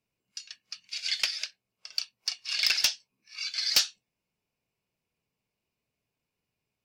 Sword Sheath
Sword Re-Sheathing sounds x3.
Made with a dagger i have got at home & its sheath.
Not high quality, but enough for my application.
May be useful to someone.
Combat, Dagger, Game, Medieval, Ready, Sheath, Unsheath, War, Weapon